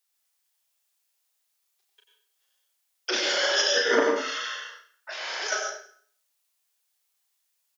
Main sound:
cough